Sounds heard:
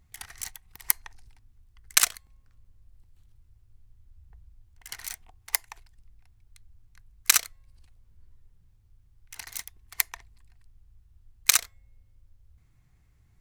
camera, mechanisms